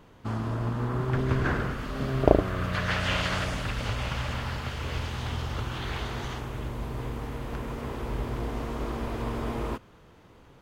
VW Golf GTI Pull Away (Zoom H2n M&S)
VW Golf GTI pulling away. Recorded on the Zoom H2n Midsde.
away, accelerating, accelerate, pull, golf, race, vw, engine, gti, acceleration